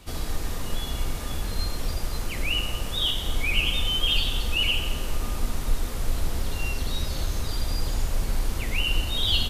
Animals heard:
Black-throated Green Warbler, Hermit Thrush, Ovenbird, Scarlet Tanager